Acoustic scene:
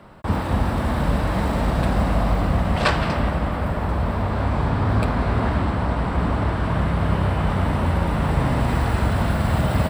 street